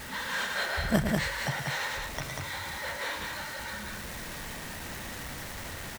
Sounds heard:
breathing, respiratory sounds